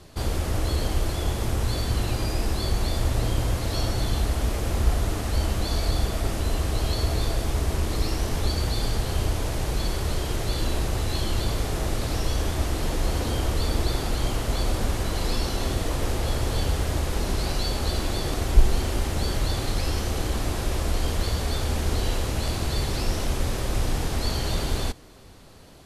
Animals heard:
American Goldfinch